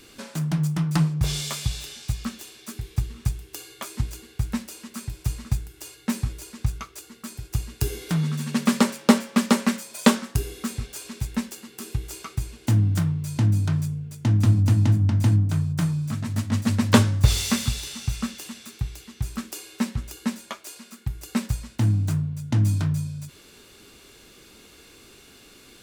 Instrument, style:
drum kit, afrocuban